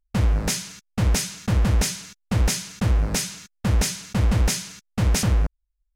Break180BPM1
A set of Drum&Bass/Hardcore loops (more DnB than Hardcore) and the corresponding breakbeat version, all the sounds made with milkytracker.
break, hardcore, bass, drum, 180bpm